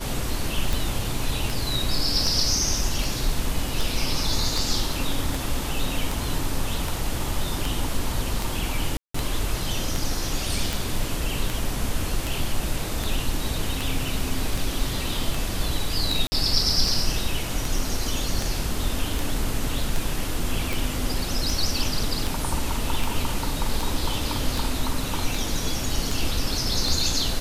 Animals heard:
Black-throated Blue Warbler, Chestnut-sided Warbler, Ovenbird, Red-eyed Vireo, Yellow-bellied Sapsucker